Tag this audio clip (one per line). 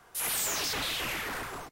8-bit
arcade
chip
chippy
decimated
lo-fi
noise
retro
video-game